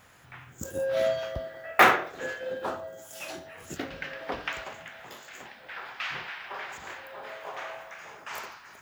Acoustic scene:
elevator